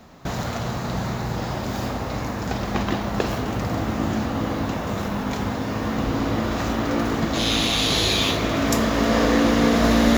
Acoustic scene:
street